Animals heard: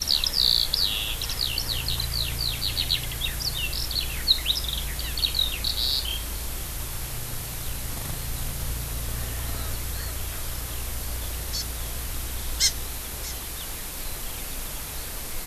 Eurasian Skylark, Hawaii Amakihi